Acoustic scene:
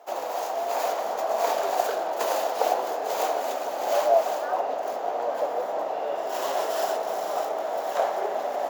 residential area